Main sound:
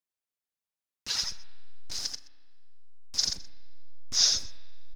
sniff